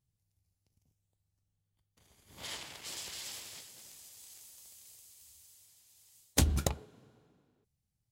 Recorded for a musical with children with 2 x Schoeps MK 20 in a small AB. Additional a TLM102 close to the bottom of the bomb fur the fuse. With some room on the "explosion"
This is not the whole recording. It is cutted after the "explosion". Look or Tischbombe_3 if you will hear the things falling down as well.
bang, celebration, party, bomb, fireworks